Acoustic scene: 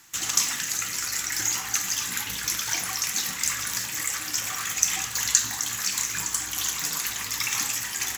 restroom